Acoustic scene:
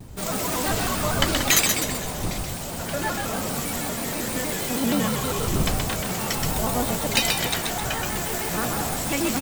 restaurant